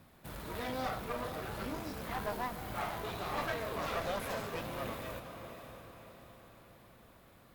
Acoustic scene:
crowded indoor